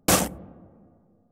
Fast Collision Reverb
A short collision sound of something crashing or some kind of mechanical object being hit and smashed.
Calf Reverb used in Audacity.
break, car, collision, hit